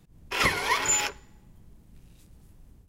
Hand Sanitizer Dispenser
University, Park, Point, Field-Recording, Koontz, Elaine